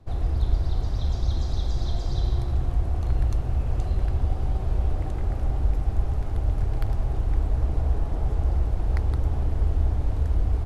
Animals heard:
Ovenbird